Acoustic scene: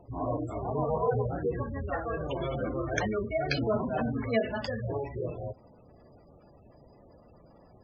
crowded indoor